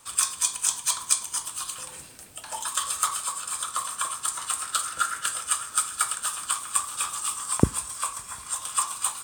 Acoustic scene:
restroom